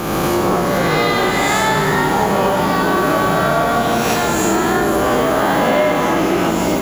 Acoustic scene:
cafe